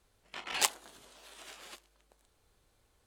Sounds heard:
fire